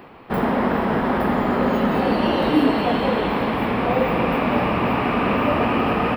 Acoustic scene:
subway station